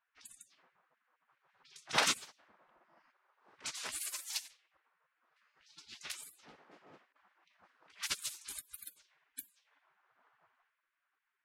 Squeaky office chair
Some foley for sitting and getting up from an old office chair.
chair, office